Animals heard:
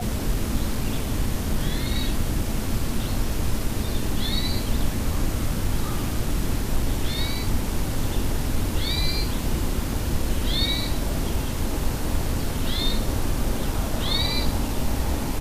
Hermit Thrush, Red-eyed Vireo